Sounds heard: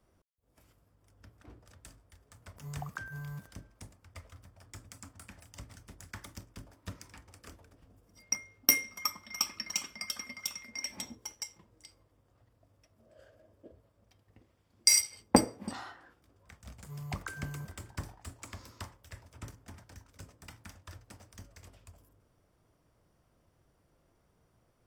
cutlery dishes, keyboard typing, phone ringing